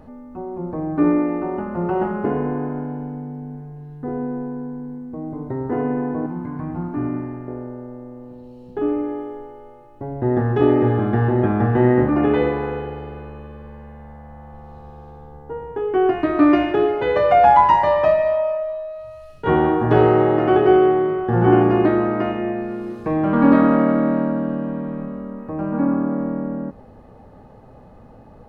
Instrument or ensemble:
solo piano